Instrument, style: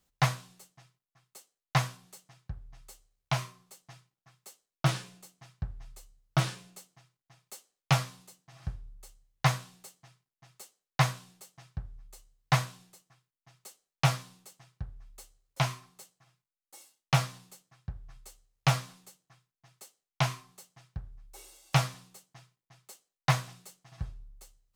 drum kit, country